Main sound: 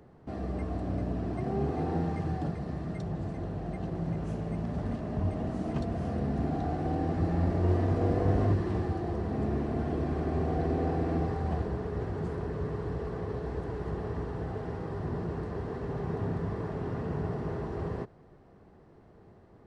car